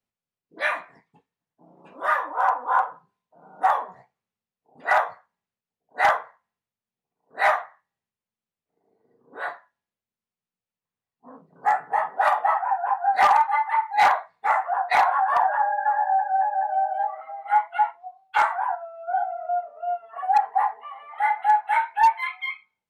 Our dogs were left at home alone and there was some noise outside. (cut out from a whole day recording)